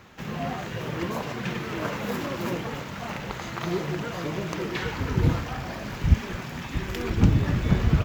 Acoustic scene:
park